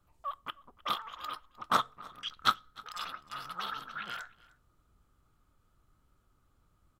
Sound of someone trying to breathe or speak after having throat cut